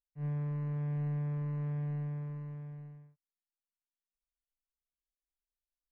Synth Cello As2
A synthesized cello sound created through AudioSauna. I'm not sure I'll ever find a use for it, so maybe you will. No claims on realism; that is in the eye of the beholder. This is the note A sharp in octave 2.
cello, strings, synth, bowed